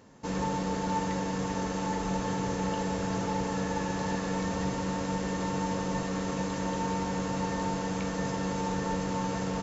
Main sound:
pump